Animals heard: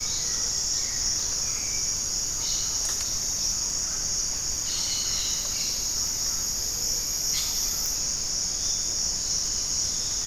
Cobalt-winged Parakeet, Hauxwell's Thrush, Rusty-fronted Tody-Flycatcher